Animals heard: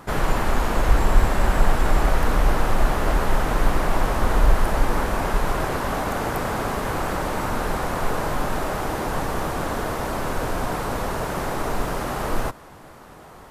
Golden-crowned Kinglet